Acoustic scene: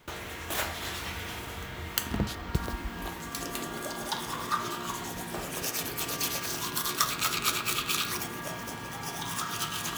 restroom